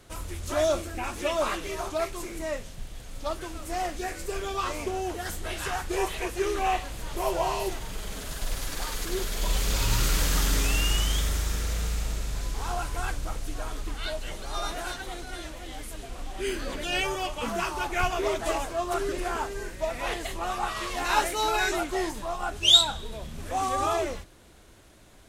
20150620 Bratislava protest 02
nazi skinheads in action 02, protest against islamisation of europe, bratislava-slovakia, main trainstation 20150620
screaming, skinheads